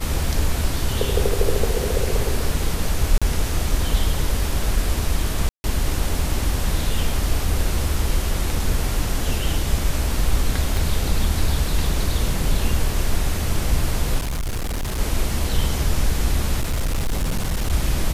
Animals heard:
Ovenbird, Pileated Woodpecker, Red-eyed Vireo